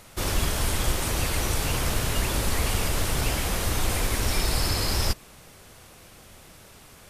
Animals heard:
Orange-crowned Warbler